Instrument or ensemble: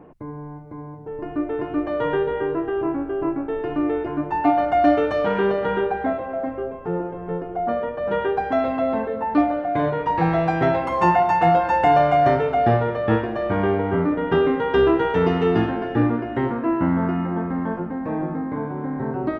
solo piano